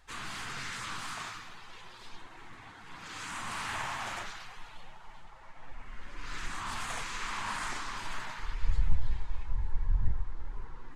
Immediate near highway
Flawed by wind unfortunaly, this is an unedited version, you might need to cut away the worst part at the end.